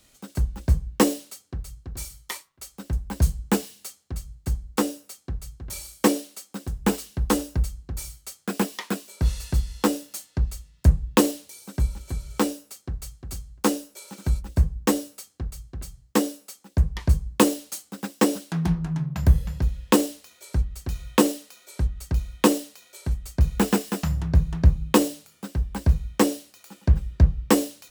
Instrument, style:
drum kit, rock